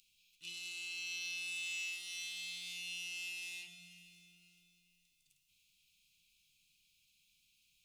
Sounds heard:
bowed string instrument, musical instrument, music